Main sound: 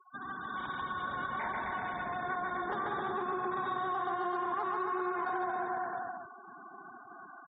mosquito